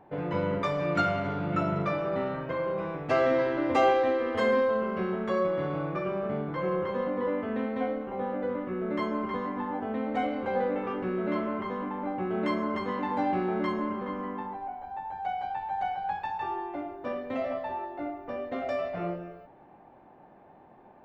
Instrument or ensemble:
solo piano